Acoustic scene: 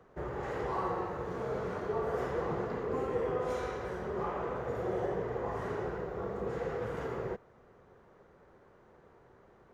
restaurant